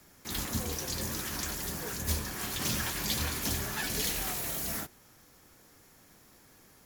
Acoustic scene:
kitchen